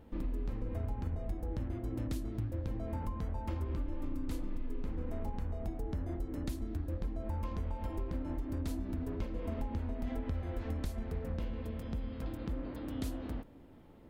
Music Loop I made, its faster beat and I think pretty sweet! It was made using An Ipad, garageband, various loops and whatnot. Some instruments provided are from myself, and also the smart instruments on garageband.
techno, trance, videogame, dance, music